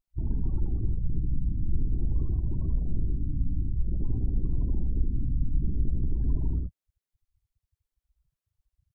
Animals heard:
Black-throated Green Warbler, Blue Jay, Red-eyed Vireo, Unknown